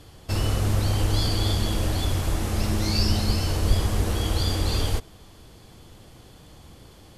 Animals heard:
American Goldfinch